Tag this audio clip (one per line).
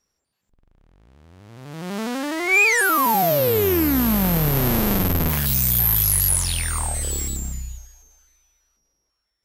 doepfer
lofi
synthetised
Modular
FX
digital